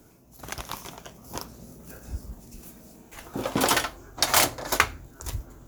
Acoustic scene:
kitchen